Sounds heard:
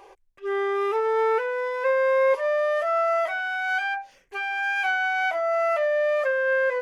wind instrument and woodwind instrument, musical instrument, music